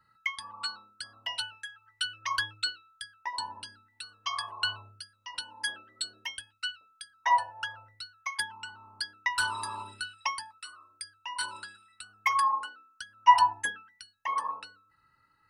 kaivo bleepseek high
high-pitched blippy synth sequence pitched melodic
sequence, loop, seq, blippy, synthline